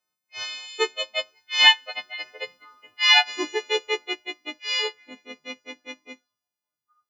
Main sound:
laughter